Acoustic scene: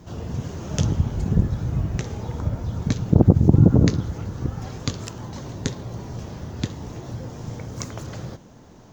park